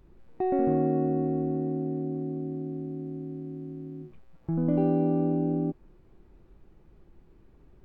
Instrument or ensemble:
electric guitar